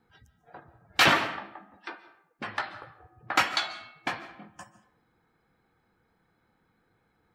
Weapons/Tools Taken off Rack
Sounds of weapons and tools layered to suggest several people gathering tools or weapons off a rack, or some kind of industrial activity.
hoe, Medieval, polearms, spear, Sword, Swords, tools